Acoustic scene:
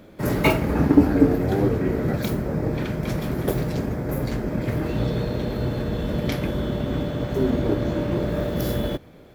cafe